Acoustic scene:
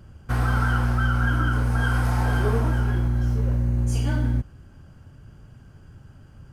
subway station